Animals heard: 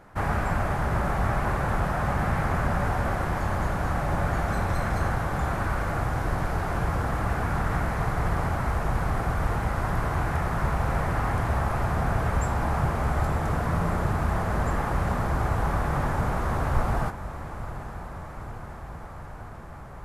Black-capped Chickadee, unidentified bird